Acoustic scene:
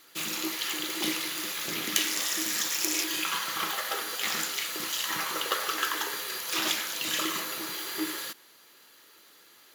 restroom